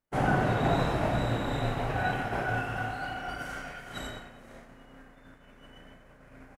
subway train enters exits station 2
Subway train enters - exits station.
enters, metro, station, subway, train